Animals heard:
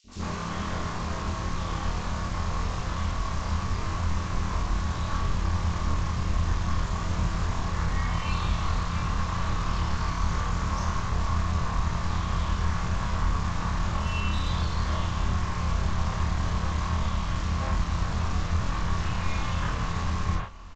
Hermit Thrush, Northern Parula, Red-winged Blackbird